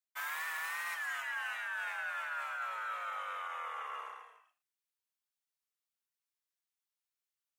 delphis FX MACHINE 3
Selfmade record sounds @ Home and edit with WaveLab6